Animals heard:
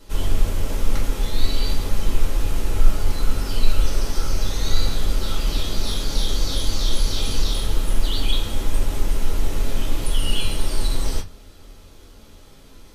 American Crow, Black-throated Blue Warbler, Eastern Chipmunk, Golden-crowned Kinglet, Hermit Thrush, Ovenbird, Red-eyed Vireo